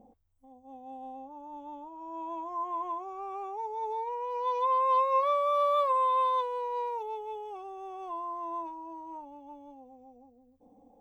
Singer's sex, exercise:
male, scales